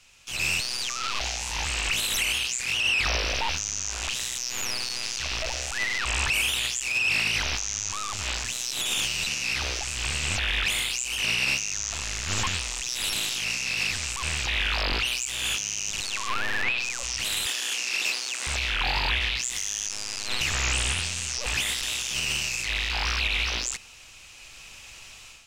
Glitched Oscillations 2. - electric circuit
electricity, oscillation, digital, feedback, glitch, modular, circuit, electronic